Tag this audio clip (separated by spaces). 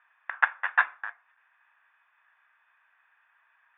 vol scratch noise natural zipper sounds 0 egoless